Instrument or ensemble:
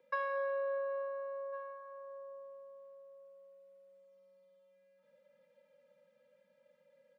dan tranh